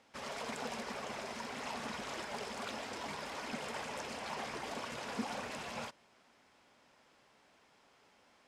Soft flowing water very close to the river
Sound of water flowing in the river.
agua, flow, fluir, naturaleza, nature, rio, river, water